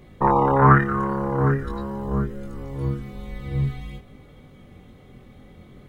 jewish harp time stretch
the sample was stretched so as to have a duration twice as long as the original, resulting in a weak, "warbly," less precise timbre.